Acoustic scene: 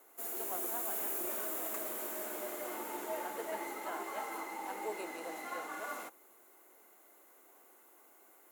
subway station